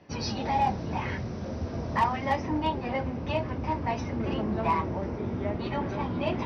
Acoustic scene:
subway